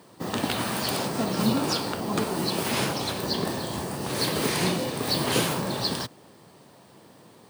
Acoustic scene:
park